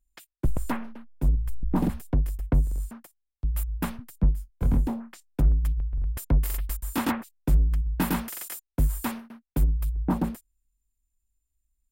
electronic drumloop with a deep kickdrum created with Reaktor 5 and Ozone 3 at 115 Bpm